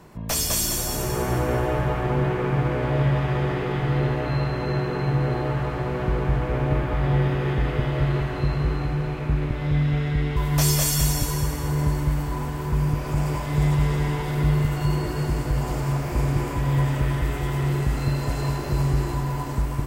A dark atmospheric beginning with strings, slow speed.
strings, atmospherics, atmosphere, dark, mystic